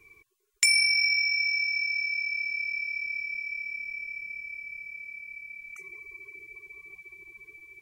two singing bowl mix